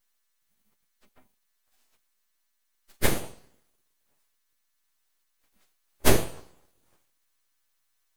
Book cover hit
Recorded with Zoom H4N, built-in microphones at 120°
hit, cover, Book